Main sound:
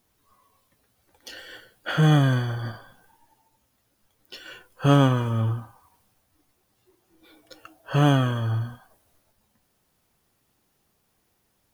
sigh